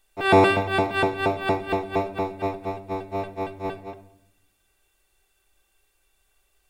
ADSR G Low 05
Part of my sampled Casio VL-Tone VL-1 collectionADSR programed Bass in G higher octave alternate arp